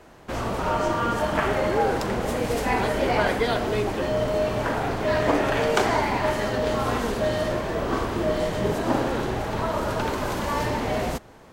Ben Shewmaker - Walmart Ambience
Ambience in a busy walmart.